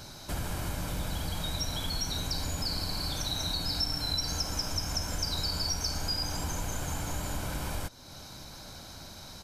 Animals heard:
Winter Wren